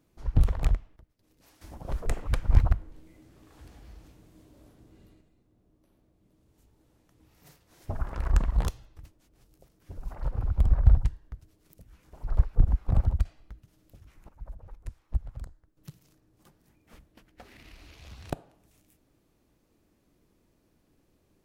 Flipping Pages
book, Flipping, a, pages